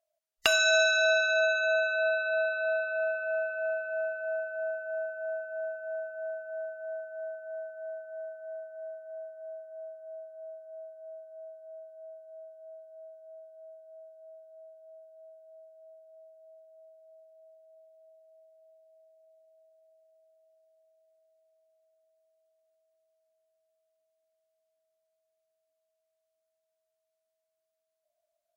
Bronze Bell 2
A stereo recording of a bronze bell (rescued clock bell) struck with a wooden striker. Long decay. Rode NT 4 > FEL battery pre-amp > Zoom H2 line in.